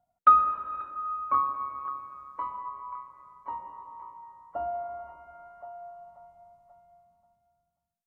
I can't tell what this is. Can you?
Mellow piano phrase, 4 notes descending, part of Piano moods pack.
calm, mellow, mood, phrase, piano, reverb